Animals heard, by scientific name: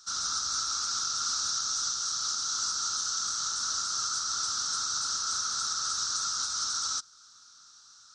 Magicicada septendecula